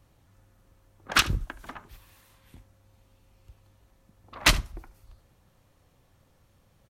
hit paper
hit, paper, percussive